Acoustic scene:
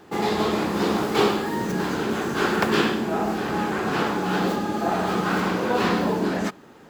restaurant